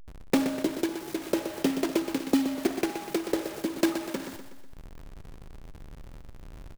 JV bongo loops for ya 1!
Recorded with various dynamic mic (mostly 421 and sm58 with no head basket)
bongo, congatronics, loops, samples, tribal, Unorthodox